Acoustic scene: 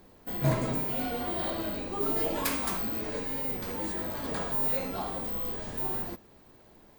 cafe